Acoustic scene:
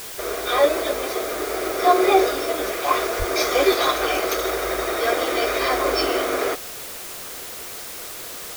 bus